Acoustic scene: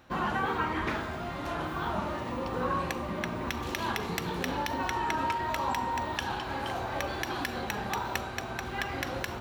restaurant